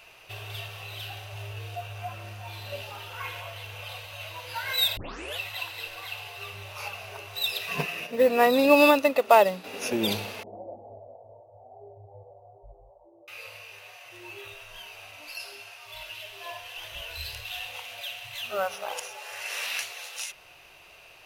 bird-park
From summer 2008 trip around Europe, recorded with my Creative mp3 player.Non stop bird sounds from botanical gardens in Amsterdam
bird, natural, park, relax